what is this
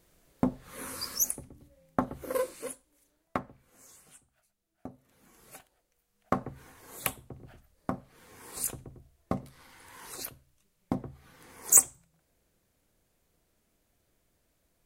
SonicSnaps MB Jari2
mobi, cityrings, belgium, sonicsnaps, soundscape